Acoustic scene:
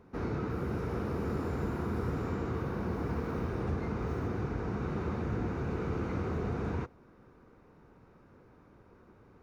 subway